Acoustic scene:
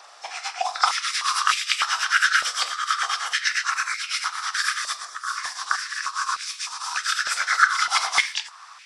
restroom